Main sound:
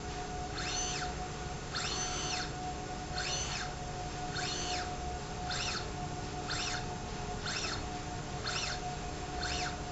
slide rail